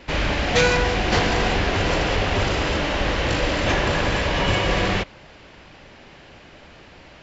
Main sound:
slide rail